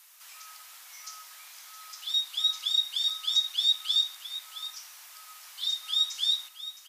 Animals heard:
Black-collared Apalis